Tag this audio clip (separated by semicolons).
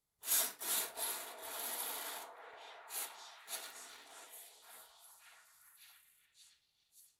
metal; metallic; windows; curtain-rail; slide; scratch; old; curtains